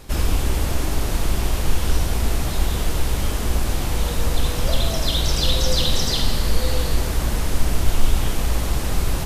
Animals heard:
Eastern Wood pewee, Mourning Dove, Pine Warbler, Red-eyed Vireo